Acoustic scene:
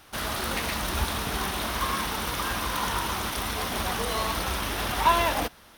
park